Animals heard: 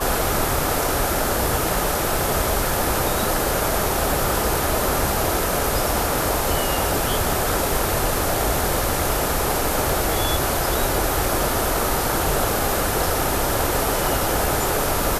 Hermit Thrush, Mountain Chickadee, unidentified bird